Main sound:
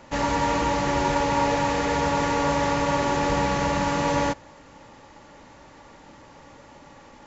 fan